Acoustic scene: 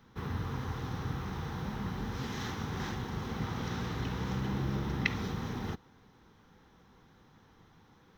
residential area